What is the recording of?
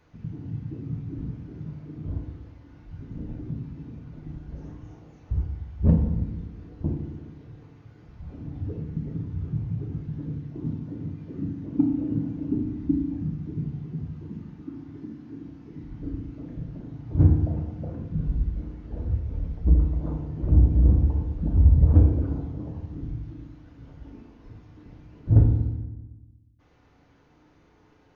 Baby Fetal Dobbler01
Baby fetal heart monitor I
Recorded on 7,5 months using dobbler baby fetal "microphone". Authentic sound, no processing done.
baby, dobbler, fetal, fetus, heart, heart-monitor